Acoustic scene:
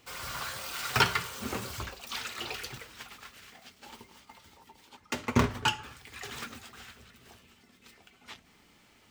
kitchen